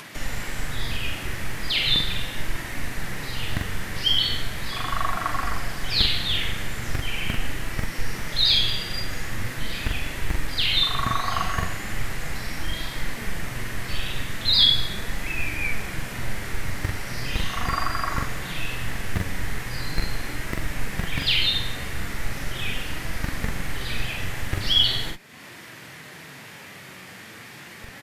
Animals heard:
Black-throated Blue Warbler, Black-throated Green Warbler, Blue-headed Vireo, Hairy Woodpecker, Red-eyed Vireo, Unknown